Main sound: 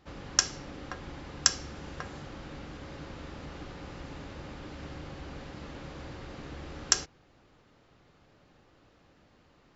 valve